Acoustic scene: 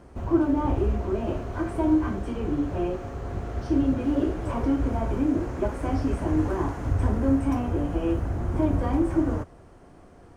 subway